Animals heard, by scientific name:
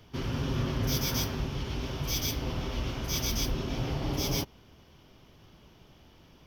Pterophylla camellifolia